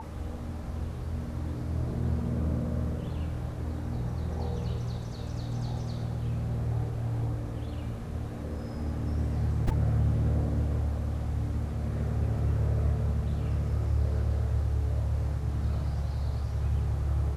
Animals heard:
Brown-headed Cowbird, Common Yellowthroat, Ovenbird, Red-eyed Vireo